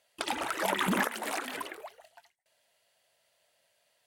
Water Paddle med 011
Part of a collection of sounds of paddle strokes in the water, a series ranging from soft to heavy.
Recorded with a Zoom h4 in Okanagan, BC.
boat, paddle, splash, water, zoomh4